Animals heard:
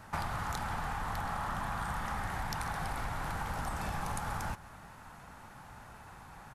Blue Jay